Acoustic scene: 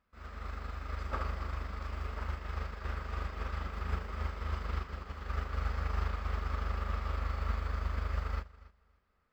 residential area